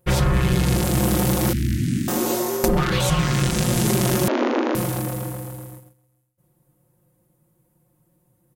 FCB NyolcnutSFX 01
detritus, fx, long, sound-design, sounddesign, soundeffect